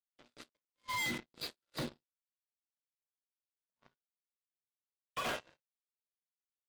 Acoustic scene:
kitchen